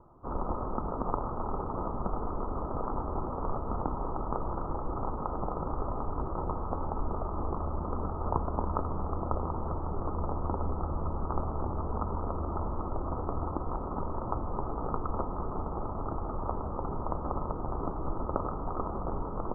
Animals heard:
Ovenbird